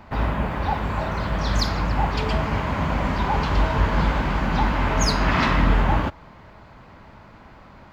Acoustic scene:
park